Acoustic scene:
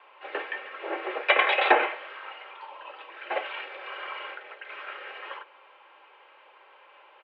kitchen